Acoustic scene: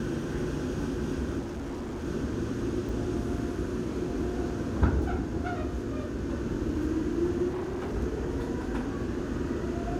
subway